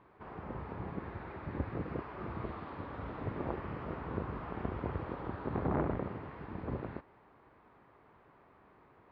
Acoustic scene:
street